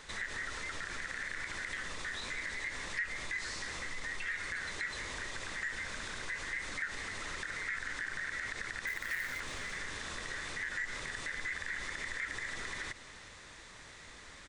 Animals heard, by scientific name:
Boana bischoffi, Boana leptolineata